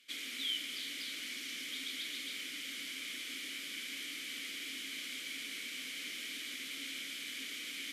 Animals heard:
Dusky Flycatcher, Fox Sparrow